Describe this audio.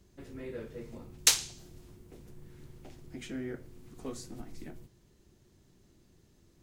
Gore effects session ROUGH pt 1
This is a gore effects session done at the University of Oregon Cinema Studies Program. This is 100% raw with the instructor's voice and bad room tone (note, not recorded in a dead space). We will post edited files of the session soon.